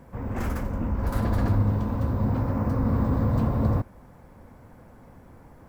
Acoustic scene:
bus